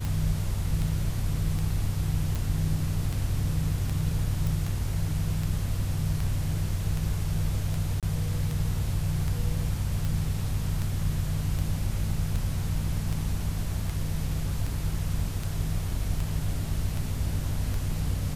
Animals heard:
Mourning Dove